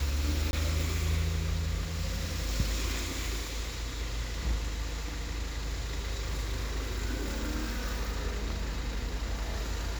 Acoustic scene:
street